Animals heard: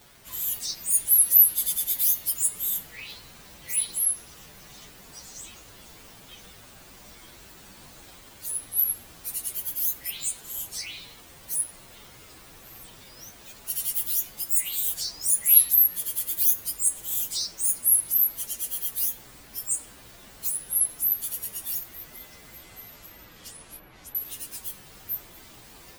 African Gray Flycatcher